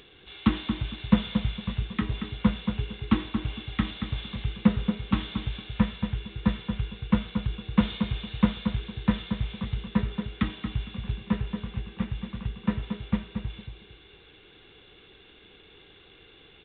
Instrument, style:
drum kit, rock